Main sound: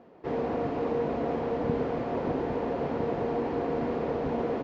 fan